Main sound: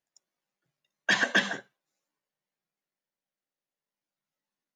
cough